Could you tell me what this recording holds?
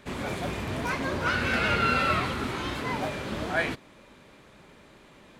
City Playground (Boxhagenerplatz, Berlin)
children, school-yard, germany, spielplatz